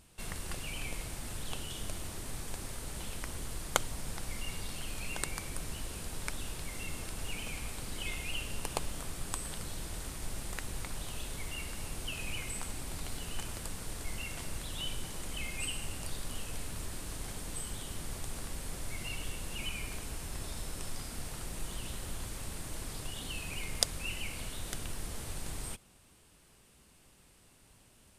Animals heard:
American Robin, Black-throated Green Warbler, Red-eyed Vireo